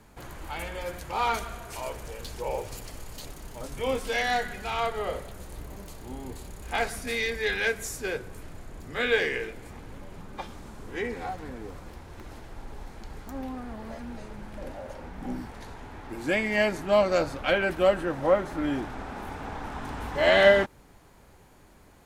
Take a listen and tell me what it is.
Place: Berlin Germany
Time: December 2006, 22 h
Mic: Schoeps CCM 5lg Cardioid
Rec: Sound Devices 722